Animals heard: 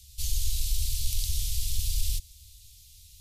Nashville Warbler